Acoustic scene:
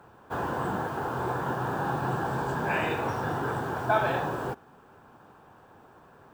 residential area